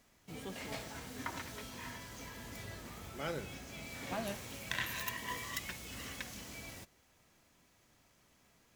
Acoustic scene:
restaurant